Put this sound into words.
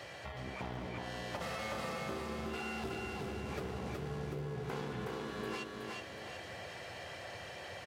Patch on my Doepfer A-100 modular synthesizer.
Cut and normalized using ocenaudio.
It's always nice to hear what projects you use these sounds for.
You can also check out my pond5 profile. Perhaps you find something you like there.